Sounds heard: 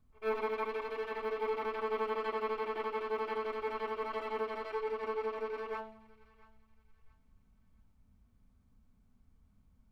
bowed string instrument, musical instrument, music